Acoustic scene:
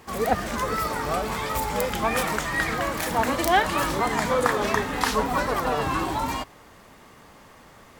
park